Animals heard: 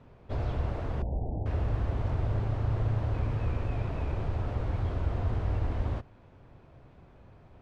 Tufted Titmouse